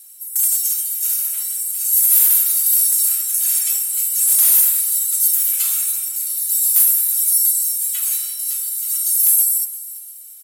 Clanging of some metal coat hangers.
clang, coathanger, metal, metallic, percussion